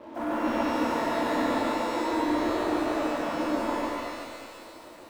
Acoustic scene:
restroom